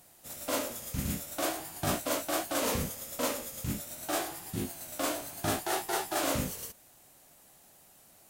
Catchy beat with an awesome end